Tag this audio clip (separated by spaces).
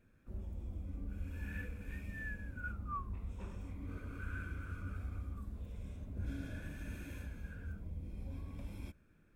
naturaleza sonoros viento